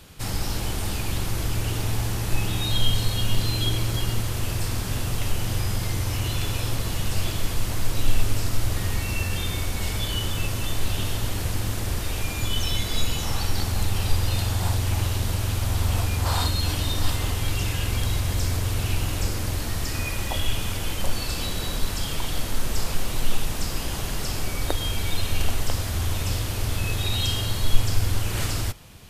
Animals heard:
Brown Creeper, Eastern Chipmunk, Hermit Thrush, Red-eyed Vireo